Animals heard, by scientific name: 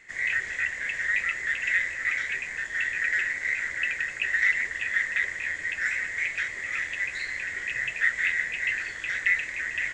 Boana bischoffi, Boana faber, Boana leptolineata, Scinax perereca, Sphaenorhynchus surdus